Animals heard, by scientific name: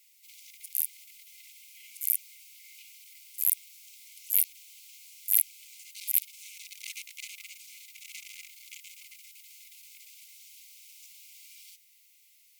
Poecilimon gracilis